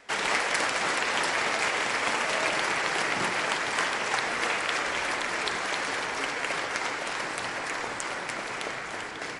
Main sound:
clapping